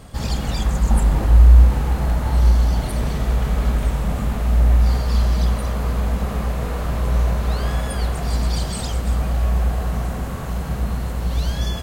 Early Morning at a downtown neighborhood Was a work day.